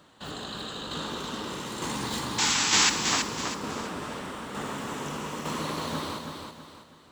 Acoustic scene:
street